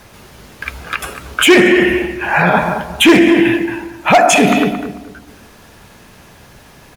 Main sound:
sneeze